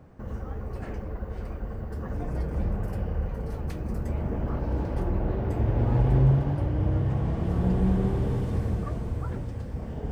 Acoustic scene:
bus